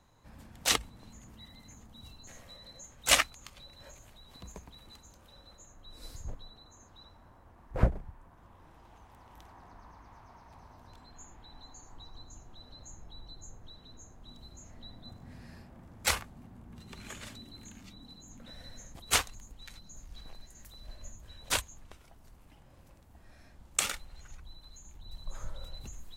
Digging a grave!
digging, earth, field-recording, gardening, grave, sun